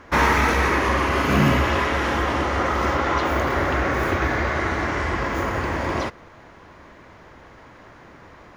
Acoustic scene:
street